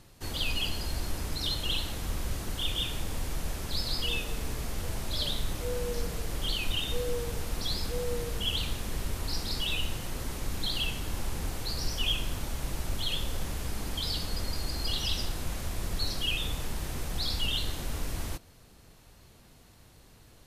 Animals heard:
Mourning Dove, Red-eyed Vireo, Yellow-rumped Warbler